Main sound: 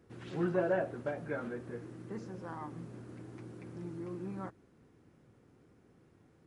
speech